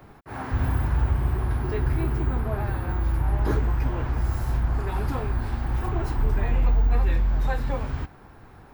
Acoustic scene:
bus